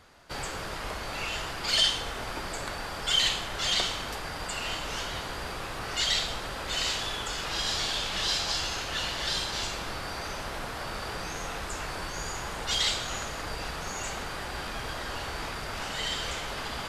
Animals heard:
Buff-throated Saltator, Crimson-fronted Parakeet, Rufous-capped Warbler